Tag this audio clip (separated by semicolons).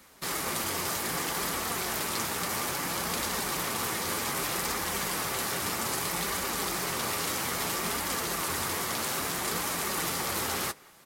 drip; field-recording; heavy; music; nature; rain; raining; sleep